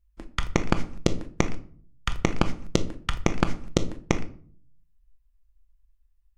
Click Beat #1
I arranged this beat out of the clicks and pops from pressing buttons on my mp3 player while it was recording.
beat, glitch, recorder, button, mp3-player, music, pop, click